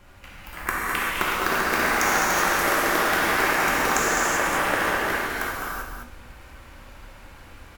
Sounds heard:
applause, human group actions